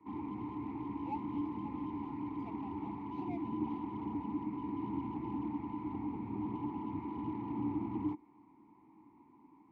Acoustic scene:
car